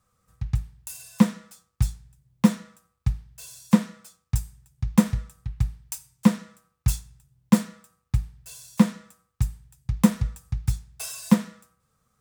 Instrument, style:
drum kit, funk